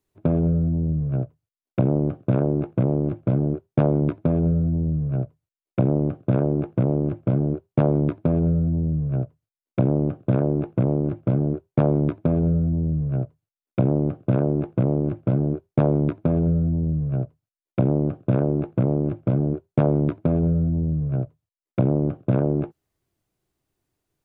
Bass loops 079 long loop 120 bpm
onlybass, bass, hop, percs, 120bpm, dance, 120, drums, rhythm, groove, loops, bpm, drum, hip, drum-loop, loop, beat, funky, groovy